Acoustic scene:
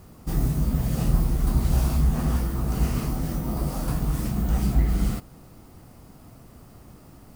elevator